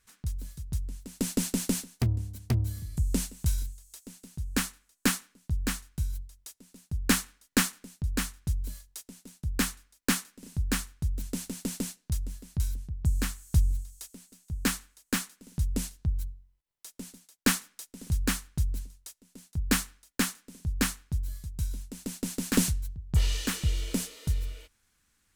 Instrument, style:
drum kit, funk